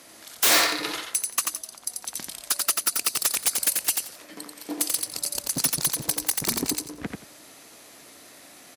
mySound LBFR Bakasso
Sounds from objects that are beloved to the participant pupils at La Binquenais the secondary school, Rennes. The source of the sounds has to be guessed.
Bakasso, Binquenais, La, belt, france, leather, metal, my, sound